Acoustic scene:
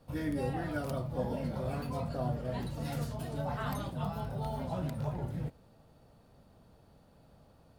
restaurant